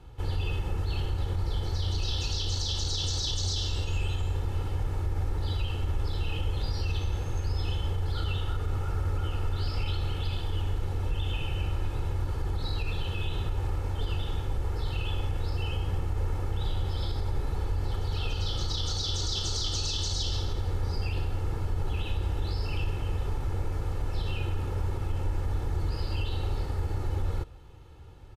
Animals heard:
American Crow, Black-and-white Warbler, Black-throated Green Warbler, Eastern Wood pewee, Ovenbird, Red-eyed Vireo, Scarlet Tanager